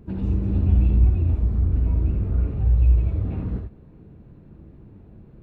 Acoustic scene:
car